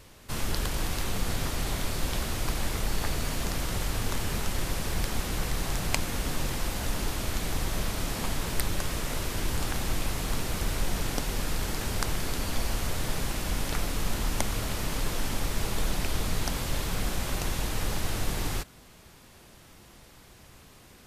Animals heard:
Black-throated Green Warbler, Ovenbird